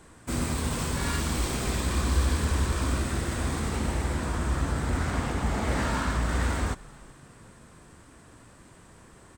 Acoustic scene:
street